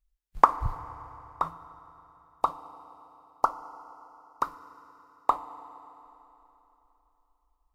sound produced by mouth
This sound is generating by mouth.